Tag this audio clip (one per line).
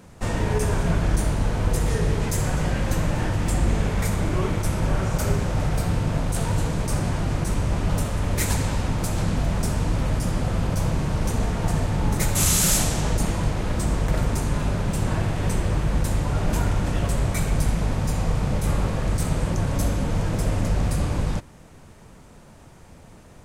station
train